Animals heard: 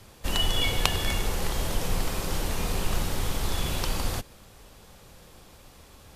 Hermit Thrush